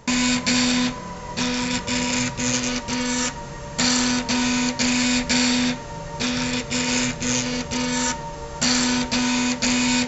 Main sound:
slide rail